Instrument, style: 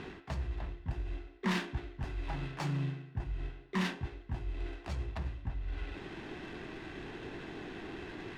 drum kit, soul